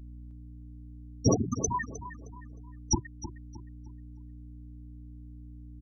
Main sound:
cough